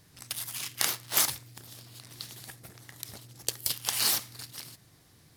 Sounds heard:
tearing